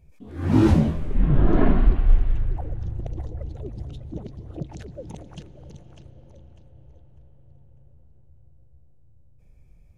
titleflight-bubbling-liquid-splatter
Two wooshes and a bubbling cauldron.
bubble, bubbling, carbonated, liquid, mush, potion, squish, titleflight, wide